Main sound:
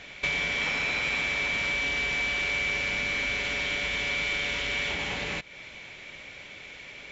pump